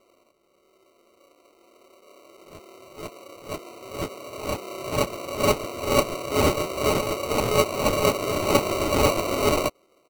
Psycho Metallic Riser FX
Este audio es muy útil para producciones de terror, horror y thrillers que involucren una psicosis o efecto de desorientación por parte de un personaje. Se caracteriza por tener una automatización en la panorámica con varias repeticiones extrañas que dan el efecto de una locura pasajera. Además, posee un efecto Riser al final que contempla el climax de la escena y atrapa ese ambiente de suspenso.
FX, Horror, Psycho, Riser, SFX, Weird